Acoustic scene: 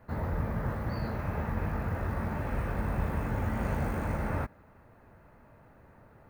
residential area